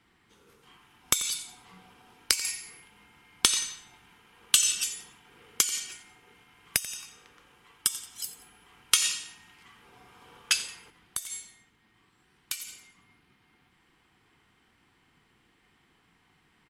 Sword hits - no reverb
Made with a table knife and a dagger